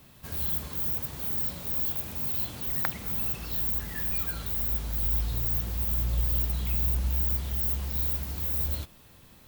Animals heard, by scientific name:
Tettigettula pygmea